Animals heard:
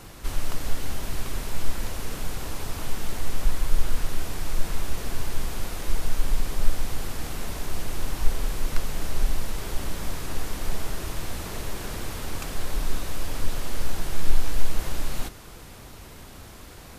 Winter Wren